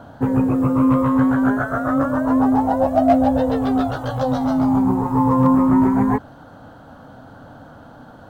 3-40min drone
Drone Made with Ableton 3.40 long